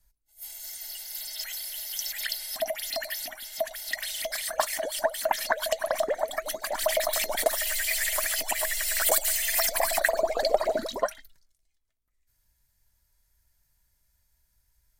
Bubble Airy Sequence
Air Can descending into glass of water